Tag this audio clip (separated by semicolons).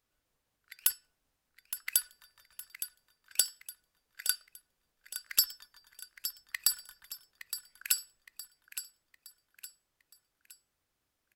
lid; lighter; metal; open; zippo